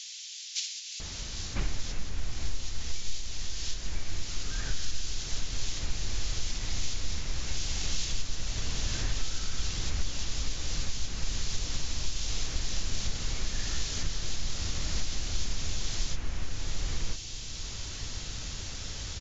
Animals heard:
Red-eyed Vireo